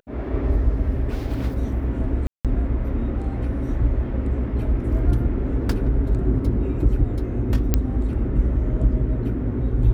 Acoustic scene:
car